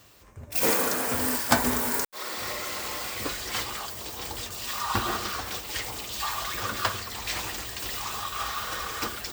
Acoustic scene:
kitchen